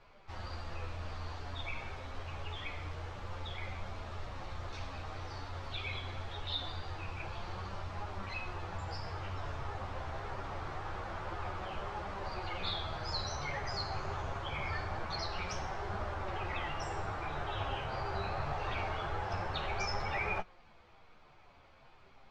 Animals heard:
Gray Catbird